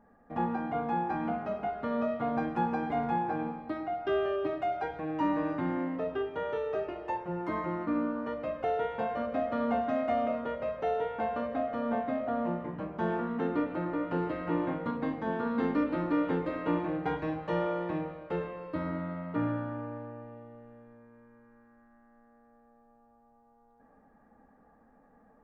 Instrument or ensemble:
solo piano